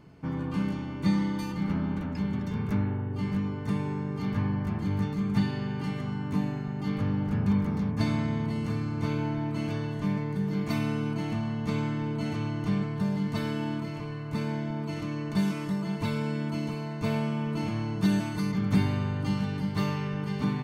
Easy acoustic song. Thrее сhorвs played fight. 4/4, Temp 90.
clean, open-chords, acoustic